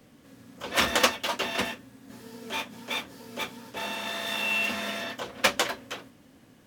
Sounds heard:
printer, mechanisms